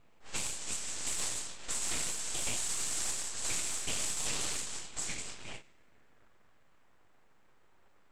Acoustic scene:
restroom